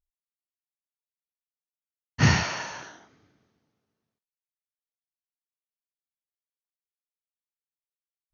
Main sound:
sigh